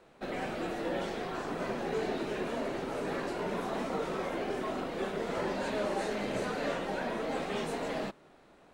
Large group of people chattering and moving about. Sound is in mono.
conference, venue-noise